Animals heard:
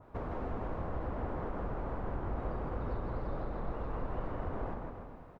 Fox Sparrow